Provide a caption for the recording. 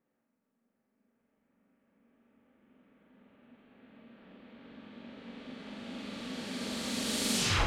snr whoosh 01 16bitmono
A buildup Whoosh!
fx, effect, buildup, sfx, whoosh